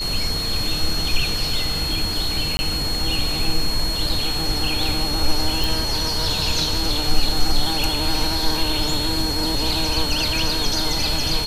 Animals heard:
American Goldfinch, Chestnut-sided Warbler, Ovenbird, Red-eyed Vireo